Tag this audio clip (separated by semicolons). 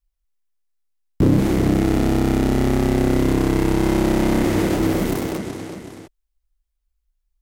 odd; noise; strange; ebm; indus; impact